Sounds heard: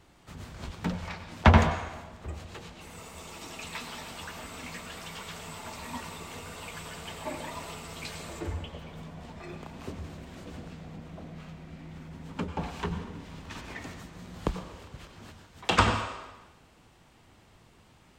door open close, running water